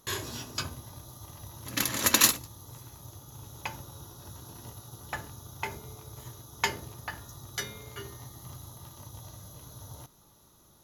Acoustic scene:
kitchen